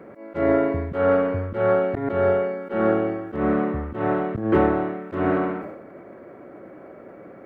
piano pop1 (Amajor-100bpm)
A simple chord progression over the Amajor scale.
Enjoy...
circus, drama, loop, loopable, phantom, piano, theme